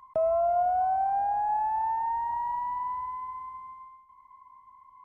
bumbling around with the KC2
electric, kaossilator2, sound